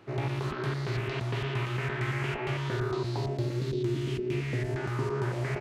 motion delay sound 2
sound crested in ableton with motion delay effect.
ableton, dance, delay, electronic, live, loop, motion, sound, techno